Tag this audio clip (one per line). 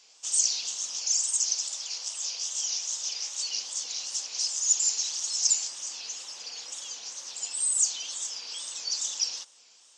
birdsong
bird
nature
birds
forest
ambient
spring
field-recording
many